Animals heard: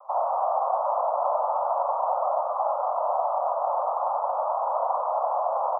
Tufted Titmouse